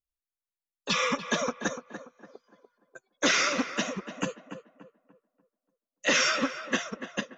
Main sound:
cough